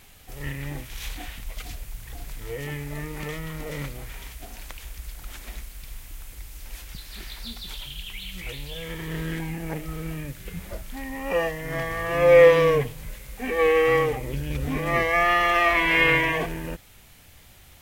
Karhut syövät ja murisevat / Bears eating and growling in a zoological park, brown bear. Spring, birds in the bg.
Karhut syövät, tuhinaa ja maiskutusta, tassuttelua lumessa. 40" alkaen voimakkaampaa ääntelyä, mylvimistä ja murinaa. Lopussa tassuttelua. Taustalla vähän alkukevään lintuja, hyvin vähäistä vaimeaa liikennettä.
Paikka/Place: Suomi / Finland / Ähtäri (eläinpuisto)
Aika/Date: 22.04.1975